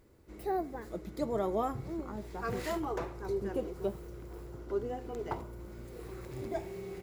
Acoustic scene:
restaurant